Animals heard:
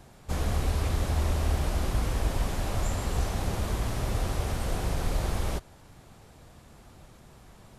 Black-capped Chickadee